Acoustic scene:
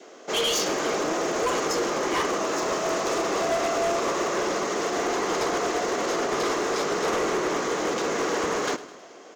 subway